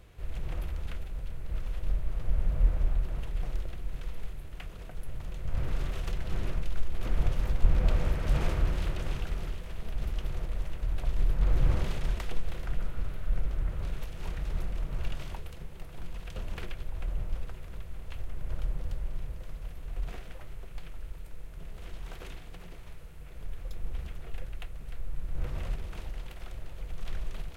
An evening indoors listening to the stormy weather battering the North East coast.
indoors, weather, windy, stormy, blowing